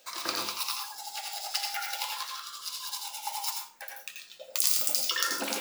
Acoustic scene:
restroom